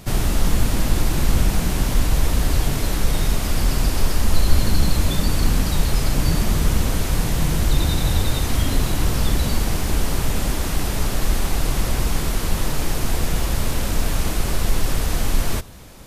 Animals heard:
Winter Wren